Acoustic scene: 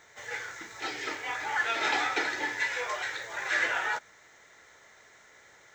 crowded indoor